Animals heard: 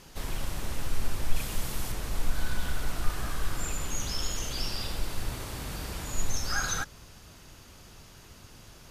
American Crow, Brown Creeper, Ovenbird, Purple Finch